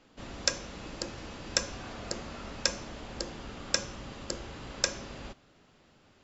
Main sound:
valve